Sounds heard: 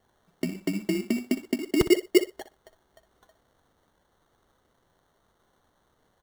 bathtub (filling or washing), domestic sounds and home sounds